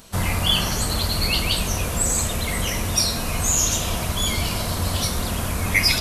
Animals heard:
Gray Catbird, Red-winged Blackbird